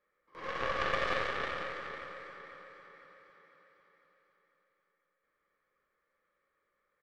Monster Sigh in Cave
A monster breathing in a cave. Recorded and edited with Audacity.